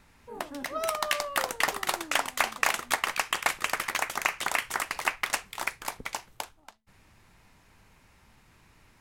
recording of a small group at a bithday party.